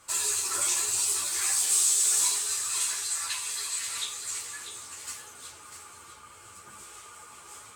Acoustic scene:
restroom